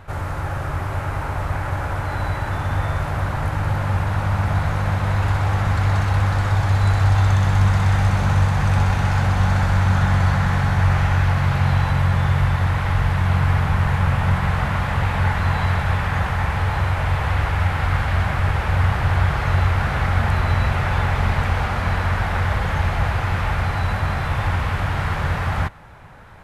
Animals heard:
Black-capped Chickadee